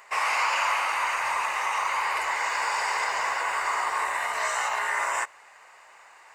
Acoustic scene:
street